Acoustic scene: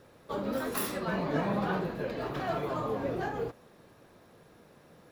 restaurant